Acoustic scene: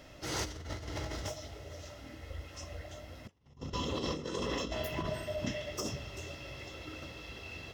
subway